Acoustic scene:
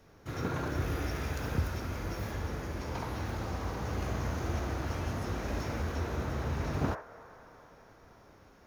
street